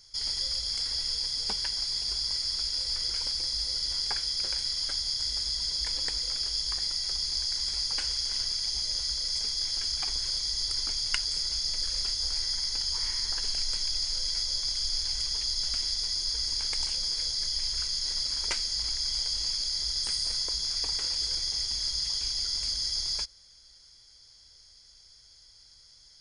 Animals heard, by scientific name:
Boana albopunctata